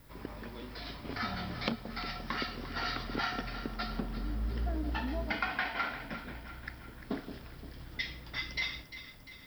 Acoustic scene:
restaurant